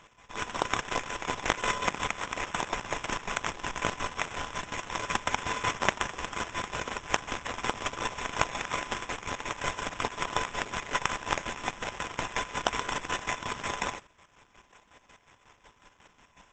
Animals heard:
Apapane, Iiwi